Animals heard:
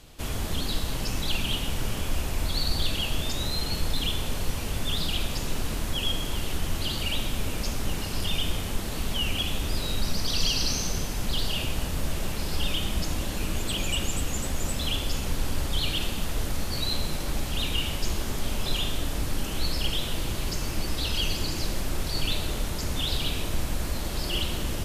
Black-and-white Warbler, Black-throated Blue Warbler, Chestnut-sided Warbler, Eastern Wood pewee, Red-eyed Vireo